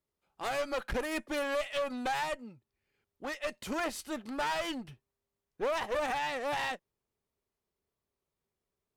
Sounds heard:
male speech and man speaking, yell, laughter, speech, human voice, shout